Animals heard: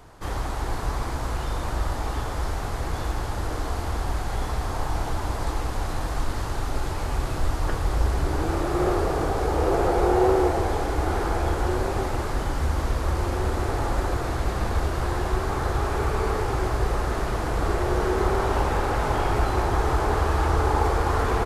unidentified bird